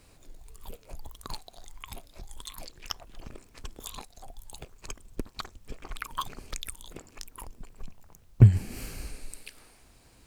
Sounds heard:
chewing and mastication